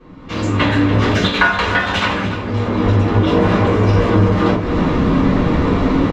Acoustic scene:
restroom